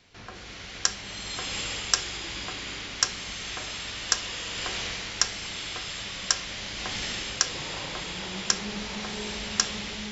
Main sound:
valve